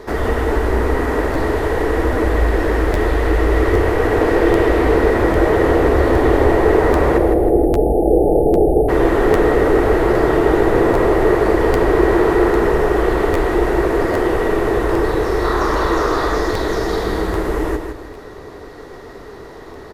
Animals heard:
Ovenbird, Red-eyed Vireo